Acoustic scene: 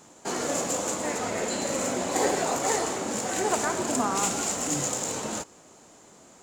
crowded indoor